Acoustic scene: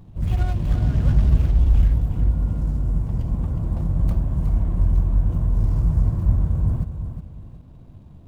car